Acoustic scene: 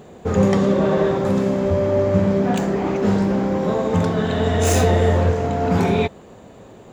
restaurant